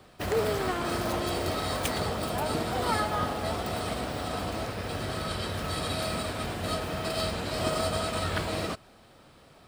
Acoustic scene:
residential area